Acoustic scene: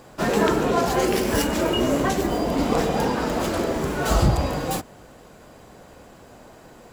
crowded indoor